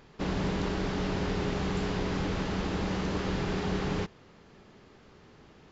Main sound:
pump